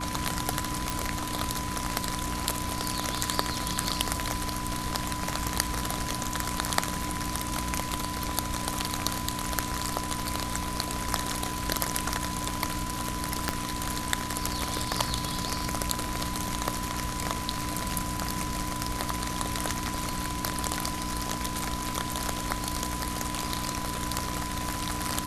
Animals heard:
Common Yellowthroat